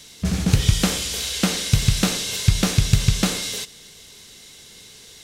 PUNK RocK Drums 200 bpm made in Garageband By Troy L. Hanson
track, backing